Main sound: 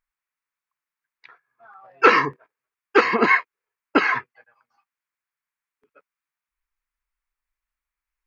cough